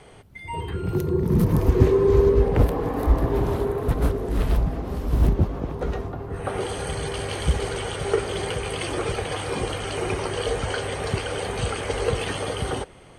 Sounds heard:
footsteps, microwave, running water